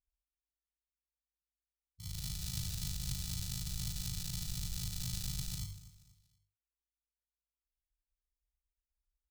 Alien ship opening the door
CZ, Panska, Czech